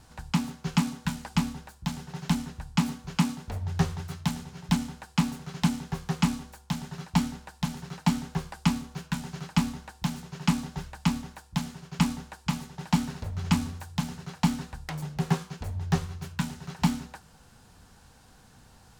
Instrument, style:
drum kit, neworleans